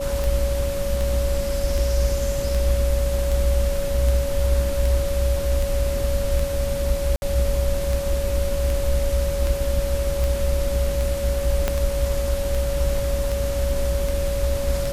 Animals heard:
Blackburnian Warbler, Northern Parula